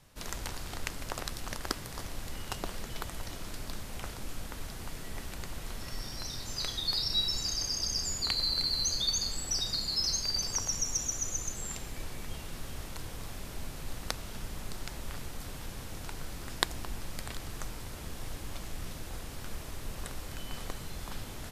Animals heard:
Black-throated Green Warbler, Hermit Thrush, Winter Wren